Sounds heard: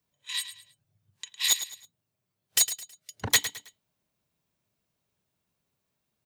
cutlery and silverware, domestic sounds and home sounds